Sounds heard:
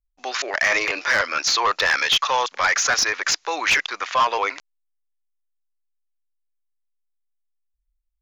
male speech and man speaking, speech, human voice